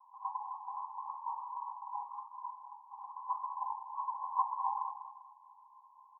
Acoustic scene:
restroom